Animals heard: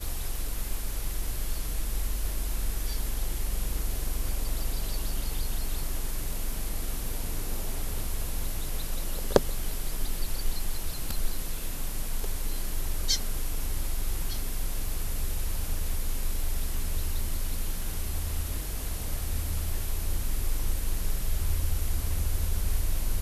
Hawaii Amakihi